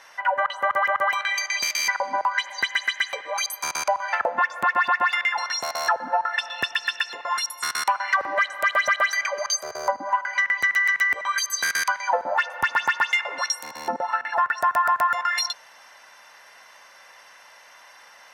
MA SFX RoboticMelody 2
Sound from pack: "Mobile Arcade"
100% FREE!
200 HQ SFX, and loops.
Best used for match3, platformer, runners.